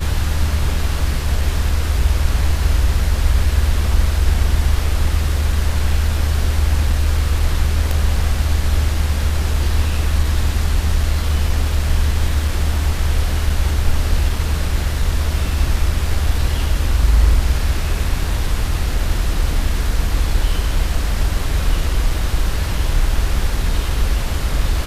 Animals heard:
Red-eyed Vireo